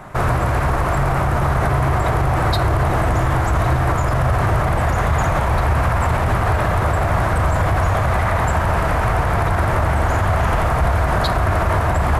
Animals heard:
Black-capped Chickadee, Red-winged Blackbird